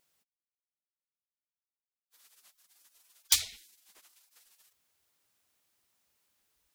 Noise from pub/club/bar